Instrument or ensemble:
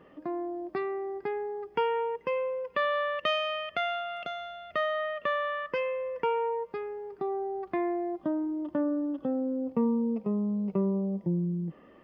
electric guitar